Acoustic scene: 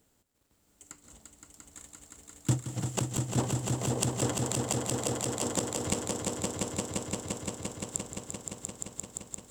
kitchen